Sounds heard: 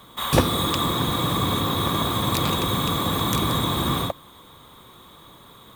fire